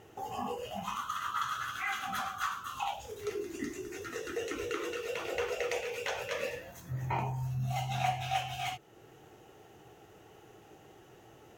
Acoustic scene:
restroom